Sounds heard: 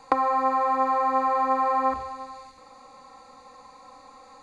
keyboard (musical), musical instrument, music